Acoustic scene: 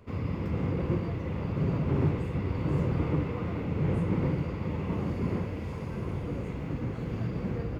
subway